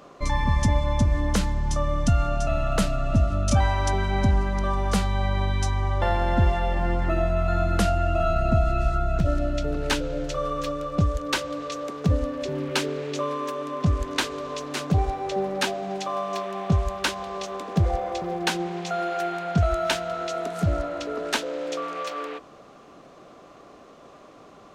Created with:
Korg Minilogue XD
Moog Mother 32
Misc Drum Samples
January 2020
psychedelic, oregon, groove, hop, percussive, beat, synth, experimental, portland, electronic, dark, evolving, electro, downtempo, analog, drum, loop, lofi, house, live, quantized, korg, chill, hip, noise